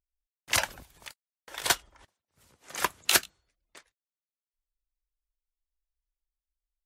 g36c reload sound
the reload sound of my favourite gun :)
G36, G36c, reload